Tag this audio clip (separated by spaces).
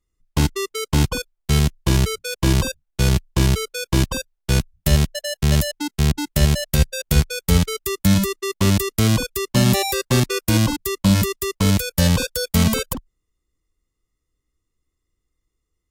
8-bit 8bit aka Blix Bytes Fantasy Happy Lost Micah Moons Young